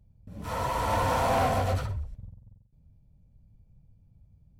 Creature Scream
monster, scary, horror, roar